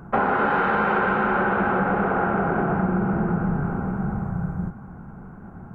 Eerie Moment
Ambient eerie cinematic short sound effect for video editing, game, film, trailer, and commercial business use.
airy, ambient, atmospheric, bumper, cinematic, creepy, dark, deep, eerie, evil, fear, halloween, haunted, horror, intro, low, outro, riser, scary, sinister, sound, spooky, sting, suspense, synth